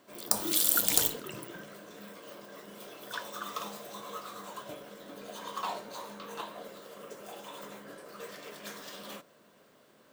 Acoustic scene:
restroom